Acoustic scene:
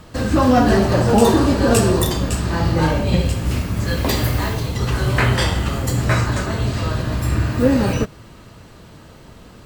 restaurant